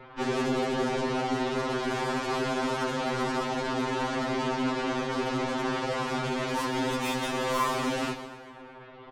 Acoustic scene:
elevator